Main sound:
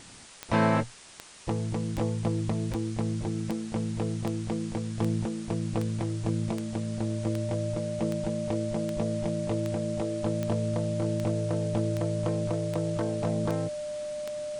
guitar